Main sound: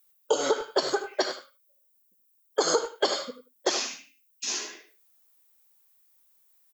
cough